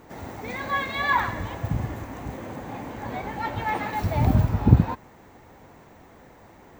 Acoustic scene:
residential area